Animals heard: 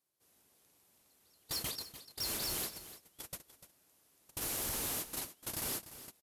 Hawaii Amakihi, House Finch